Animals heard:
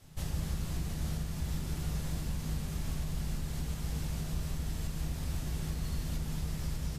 Black-throated Green Warbler, Blackburnian Warbler